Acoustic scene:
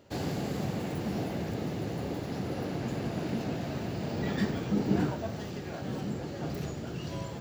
subway